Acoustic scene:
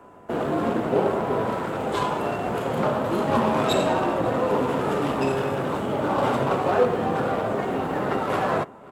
crowded indoor